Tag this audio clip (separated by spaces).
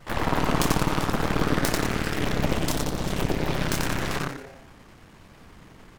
keyboard drums